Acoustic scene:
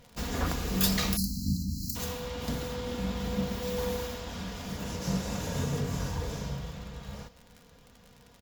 elevator